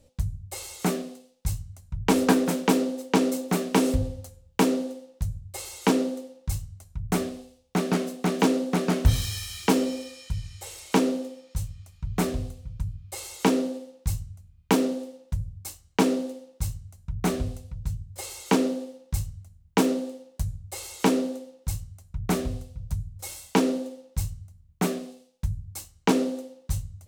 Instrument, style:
drum kit, funk